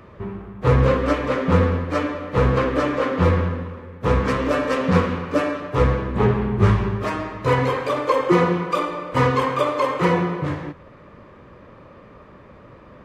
Funny Background Music Orchestra (Loop)
Title: My Cat
Genre: Funny, Orchestra
One of my old composition
film, music, string, background, brass, funny, orchestra, movie, violin, video, game